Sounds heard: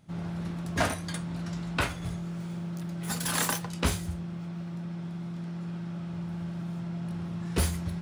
microwave, wardrobe drawer open close